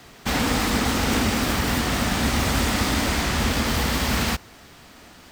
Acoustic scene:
street